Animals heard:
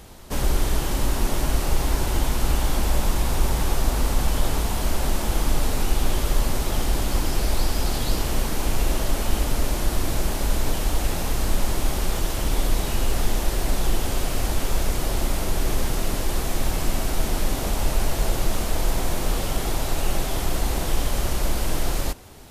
Common Yellowthroat